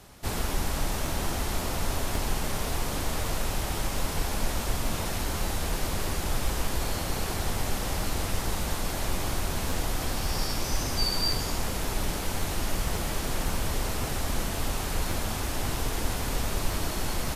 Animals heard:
Black-throated Green Warbler